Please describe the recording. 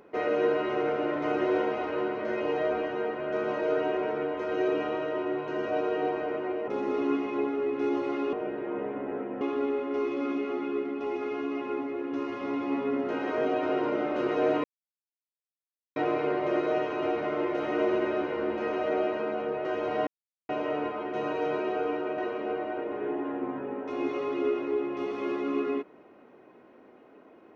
horror music for space film its like Alien by kris klavenes
did this on keyboard on ableton hope u like it :D
terror, dramatic, horror, film, scary, freaky